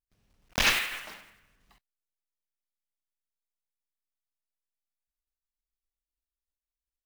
Sounds like two rocks hitting each other hard. Sounds kinda like an explosion too
rock, bang, explode, rocks, hit, smack, explosion